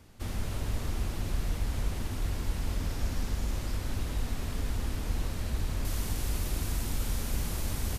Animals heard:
Northern Parula